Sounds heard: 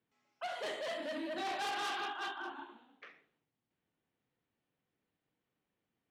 laughter, human voice